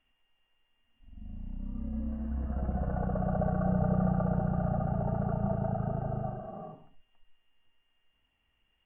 just a growl done by me but slowed down
growl, horror